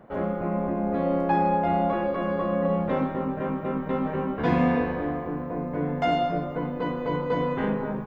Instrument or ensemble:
solo piano